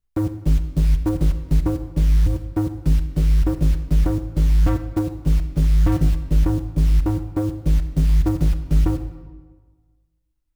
gl-electro-bass-loop-015
This loop was created using Image-Line Morphine synth plugin
bass, dance, electro, electronic, loop, synth, techno, trance